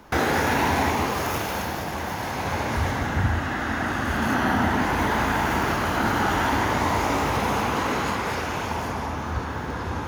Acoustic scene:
street